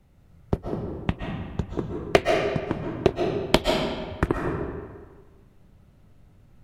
Foot Steps
Walked on the ground with a boot that has a metal zipper you can kind of hear. Recorded with my ZOOM H2N.
footstep, step, walk